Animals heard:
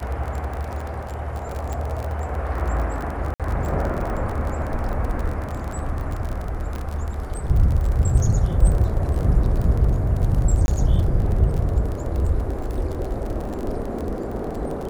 Black-capped Chickadee